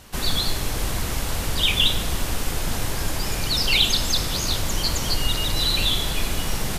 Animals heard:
Hermit Thrush, Indigo Bunting, Red-eyed Vireo